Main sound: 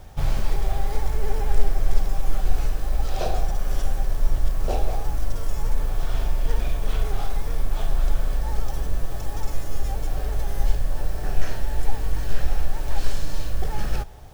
mosquito